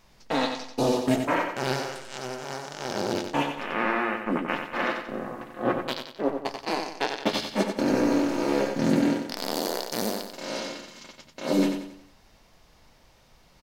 Fart Combo Fast - Dry
High quality studio Fart sample. From the Ultimate Fart Series. Check out the comination samples.